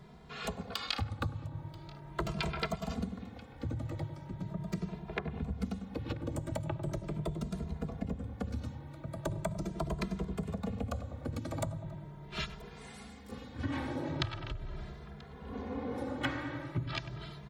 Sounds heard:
keyboard typing, wardrobe drawer open close